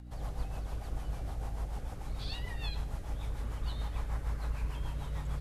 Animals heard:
Gray Catbird